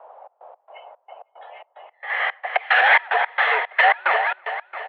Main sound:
cough